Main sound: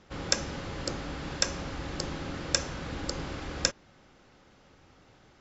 valve